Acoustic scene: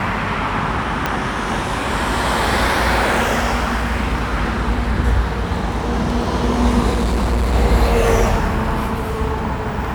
street